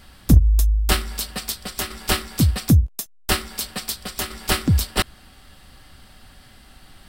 Jungle beat made by me for some theme I never finished, I think...
Made with Hammerhead Rythm Station.